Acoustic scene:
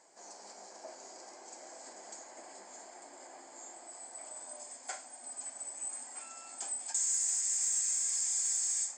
bus